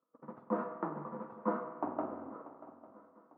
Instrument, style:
drum kit, funk